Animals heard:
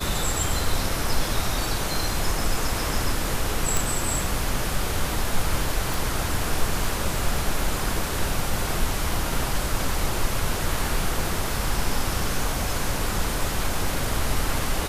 Golden-crowned Kinglet, Winter Wren